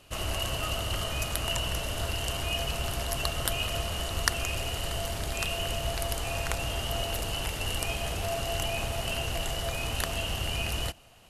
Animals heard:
Canada Goose